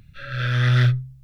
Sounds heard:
wood